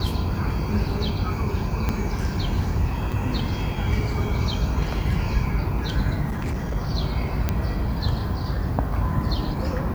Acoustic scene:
park